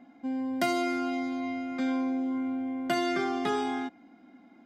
Short phrase played on a persian santur.